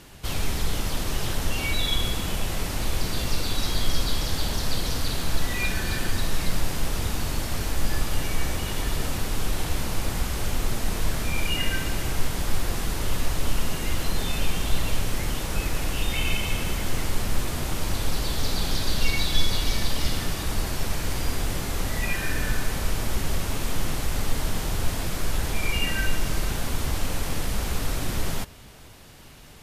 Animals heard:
Hermit Thrush, Ovenbird, Rose-breasted Grosbeak, Wood Thrush